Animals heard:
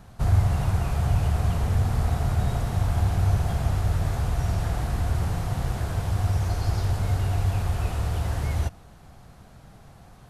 Baltimore Oriole